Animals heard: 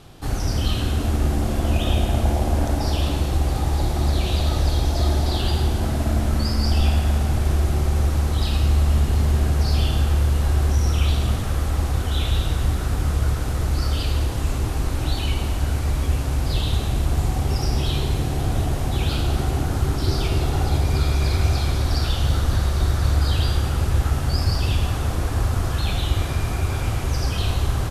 Ovenbird, Red-eyed Vireo